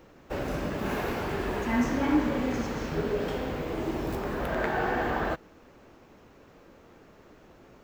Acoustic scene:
subway station